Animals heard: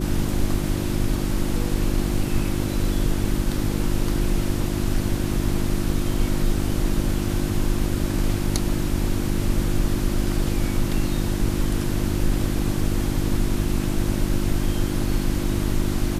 American Robin, Hermit Thrush